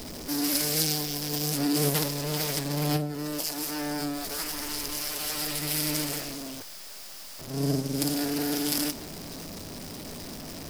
Insect - Bee - Stereo
She bumbled into my living room, I recorded her and then let her fly away :)
insects, buzzing, buzz, bees, insect, fly, bee